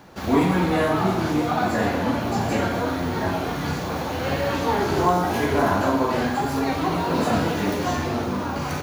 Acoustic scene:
crowded indoor